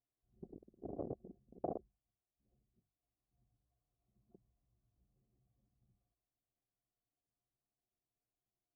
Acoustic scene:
residential area